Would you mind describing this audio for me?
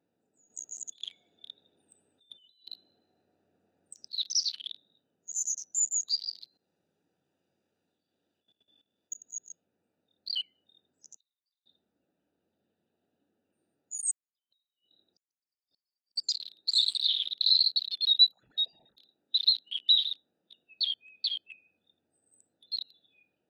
filtered sound bird 1
Edited from a sound that I uploaded recently. I removed the sound of something tapping the microphone. Sound of birds in a forest. recorded with a phone and edited in audacity.